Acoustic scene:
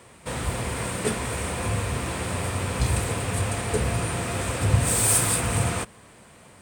subway